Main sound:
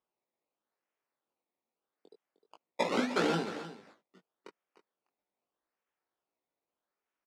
cough